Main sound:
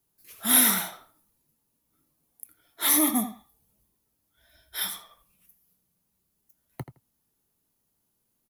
sigh